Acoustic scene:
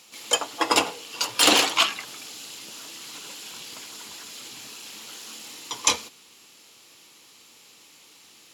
kitchen